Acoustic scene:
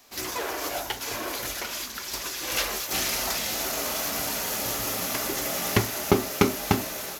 kitchen